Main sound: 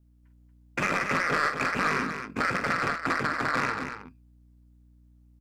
throat clearing